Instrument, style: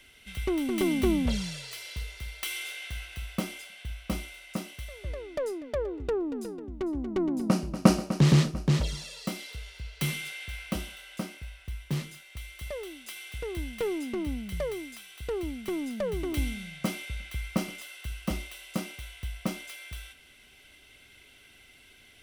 drum kit, latin